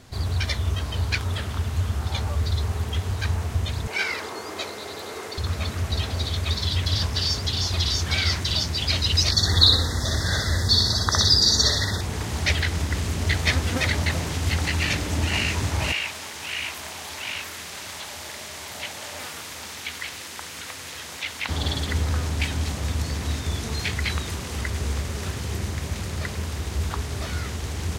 Bird callings (Melodious Warbler, Mediterranean Gull, Black-winged Stilt, Common Coot), insect buzzings and, at 5 minutes, a passing bike. Recorded near Laguna Ballestera (La Lantejuela, Sevilla Province, S Spain) using Primo EM172 capsules inside widscreens, FEL Microphone Amplifier BMA2, PCM-M10 recorder